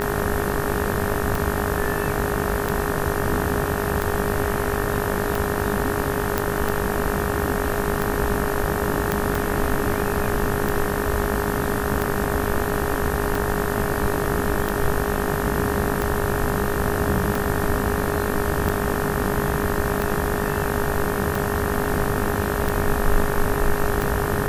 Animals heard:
Clark's Nutcracker, unidentified bird